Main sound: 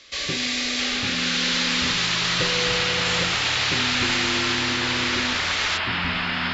slide rail